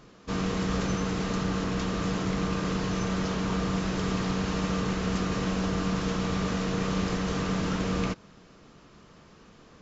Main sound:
pump